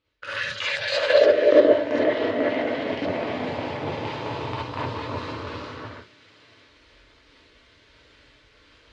Water Pouring
Stream-Water, Water